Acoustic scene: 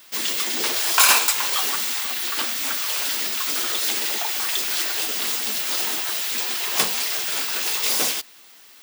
kitchen